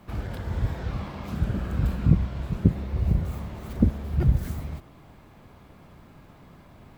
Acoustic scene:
street